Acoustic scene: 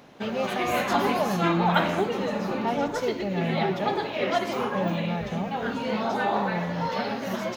crowded indoor